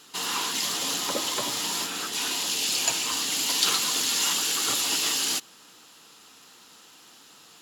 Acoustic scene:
kitchen